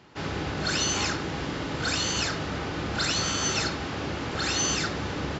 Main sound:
slide rail